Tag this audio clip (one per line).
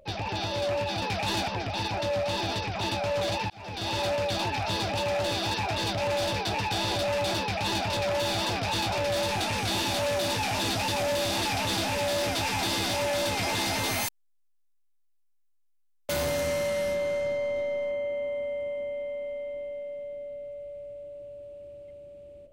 big-bang
conglomerate